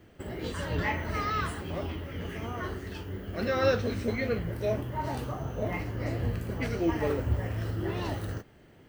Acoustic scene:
park